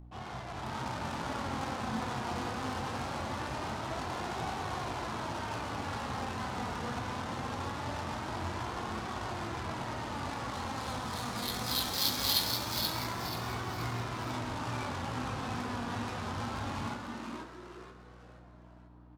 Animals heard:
American Robin, Northern Cardinal, Ovenbird